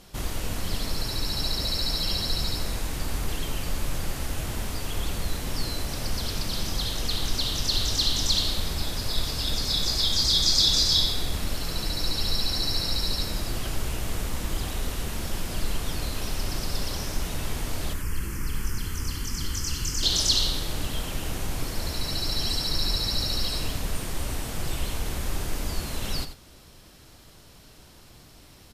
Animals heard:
Black-throated Blue Warbler, Ovenbird, Pine Warbler, Red-eyed Vireo